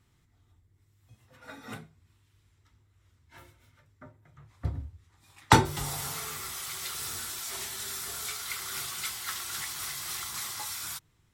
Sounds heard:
running water, wardrobe drawer open close